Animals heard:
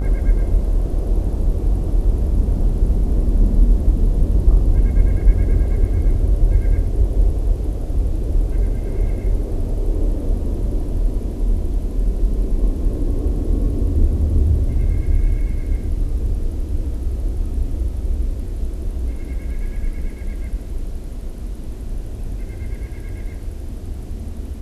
White-breasted Nuthatch